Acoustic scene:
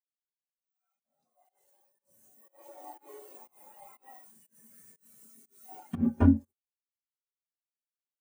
kitchen